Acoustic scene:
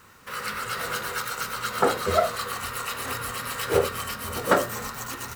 restroom